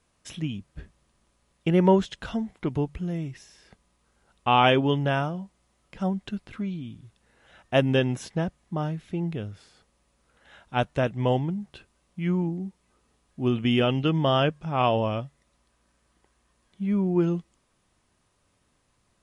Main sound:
speech